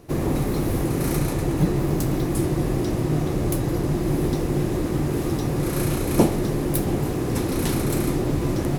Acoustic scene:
subway station